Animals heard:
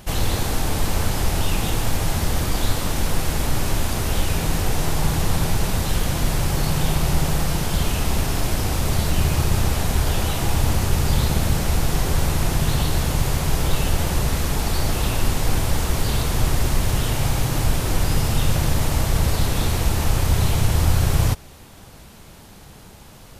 Red-eyed Vireo